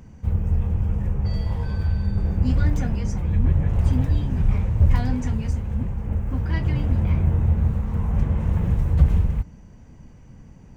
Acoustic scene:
bus